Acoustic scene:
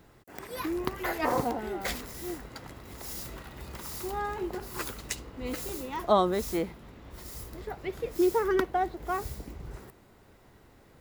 residential area